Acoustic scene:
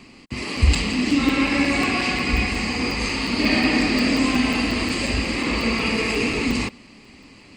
subway station